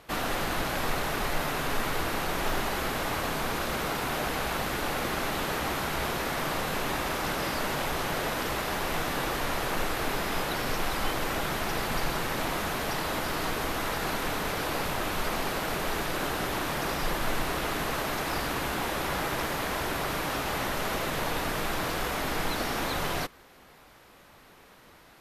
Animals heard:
Rock Wren, White-crowned Sparrow